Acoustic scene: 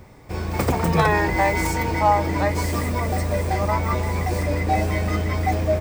car